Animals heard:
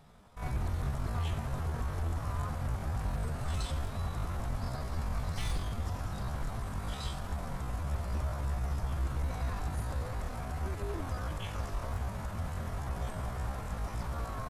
Common Grackle, unidentified bird